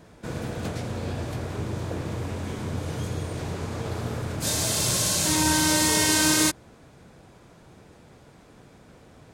Atmo Paris Subway
A walk into a Paris metro-ride in Mid Side Stereo.
subway, platform, tube, arrival, announcement, railway, train, France, underground, metro, Paris, rail, departing, departure, doors-closing, station, field-recording